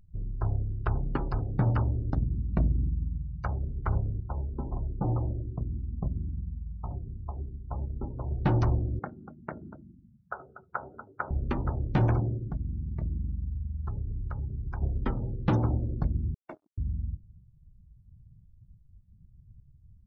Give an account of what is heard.
continued beat variations on 4 drums, own design.
drums, experimental, music